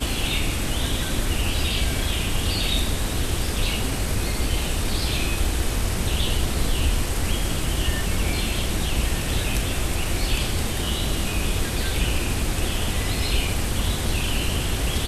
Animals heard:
Eastern Wood-Pewee, Red-eyed Vireo, Scarlet Tanager, Wood Thrush